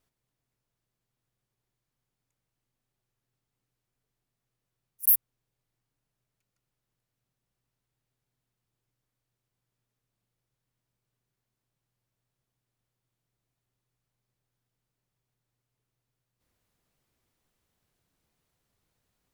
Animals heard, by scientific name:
Eupholidoptera latens